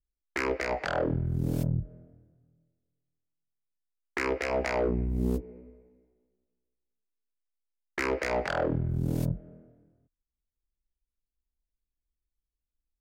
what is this
07 bassloop electronic
Electronic bass loop extracted from an Ableton project that I chose to discontinue. I used RobPapen Blue to create the sound and some effects like saturation for processing. Lowcut below 35Hz.